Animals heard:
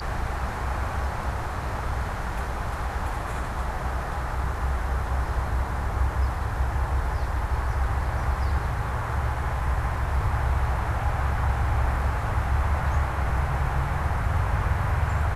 unidentified bird